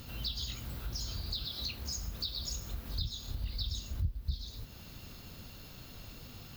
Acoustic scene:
park